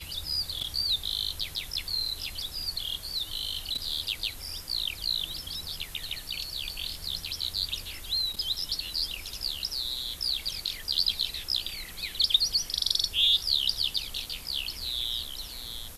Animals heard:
Eurasian Skylark